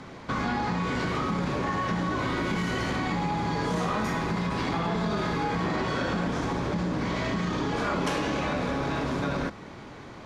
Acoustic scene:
cafe